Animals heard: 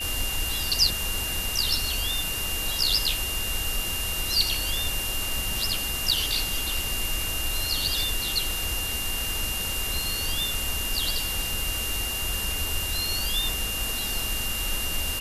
Eurasian Skylark, Hawaii Amakihi